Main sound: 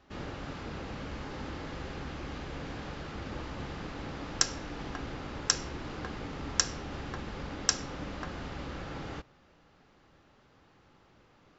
valve